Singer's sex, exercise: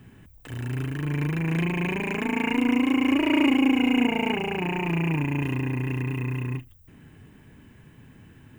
male, scales